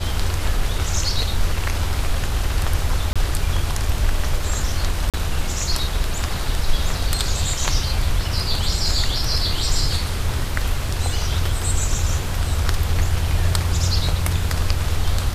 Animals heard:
Black-capped Chickadee, Common Yellowthroat, Ovenbird